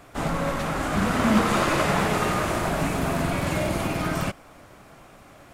Protest-Recording-1
Protests on the streets of Kerala, India in January 2019
parade, people, political